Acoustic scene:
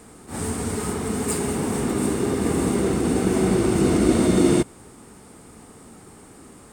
subway station